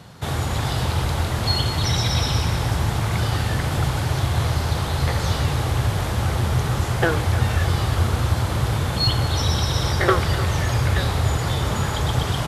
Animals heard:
Blue Jay, Eastern Towhee, Song Sparrow